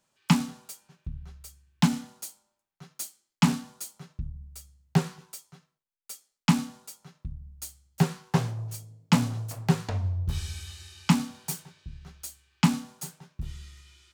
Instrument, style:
drum kit, country